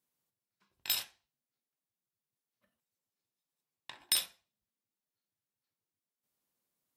Fork Onto Table
A fork being placed onto a wooden table. Recorded using a Neumann KM185 and a Sound Devices 552.
cutlery, fork, hits, knife, metal, spoon, table, wooden